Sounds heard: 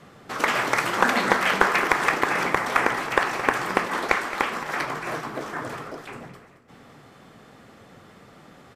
applause, crowd, human group actions